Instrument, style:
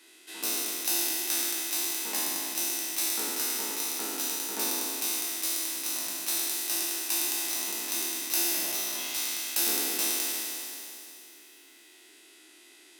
drum kit, jazz